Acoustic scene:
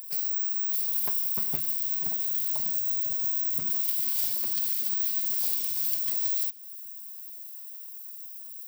kitchen